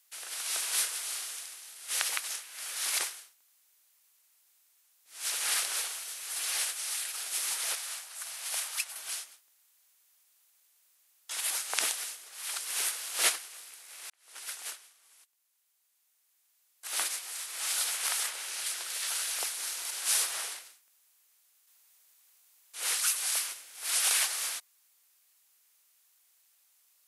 Clothing Rustle Acrylic